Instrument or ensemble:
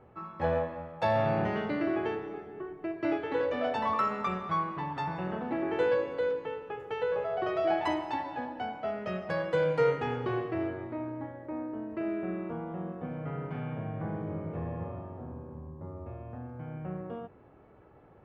solo piano